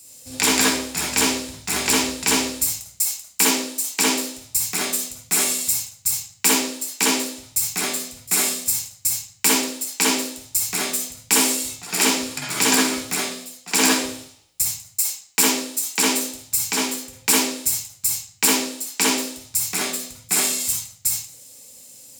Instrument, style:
drum kit, funk